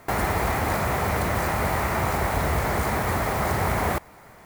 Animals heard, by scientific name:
Stauroderus scalaris